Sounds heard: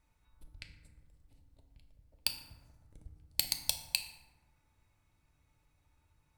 tick